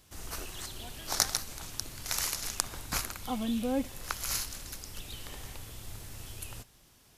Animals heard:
Red-eyed Vireo